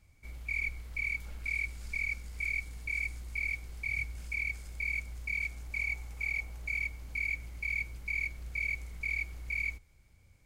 2016-08-05-Sprinkler-Car-Crickets-Dog-Thunder
Ambient recording made at night. One can hear a cricket, a sprinkler, car, thunder, and a dog barking.
Sonic Studios DSM-6 > Sony PCM-M10.
ambience, car, crickets, night, sprinkler